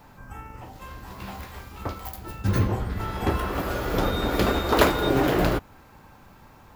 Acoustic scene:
elevator